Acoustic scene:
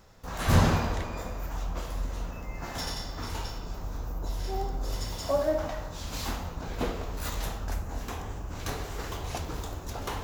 elevator